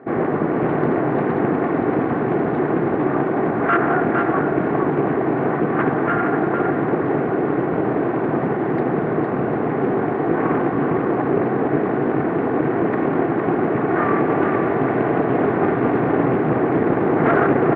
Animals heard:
Canada Goose